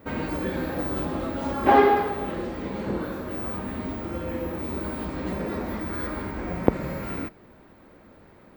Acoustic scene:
cafe